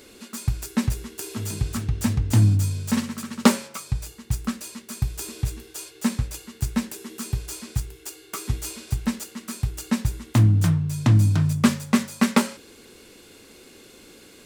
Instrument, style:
drum kit, afrocuban